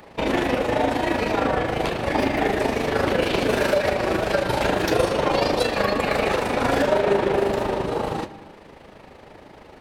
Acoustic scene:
crowded indoor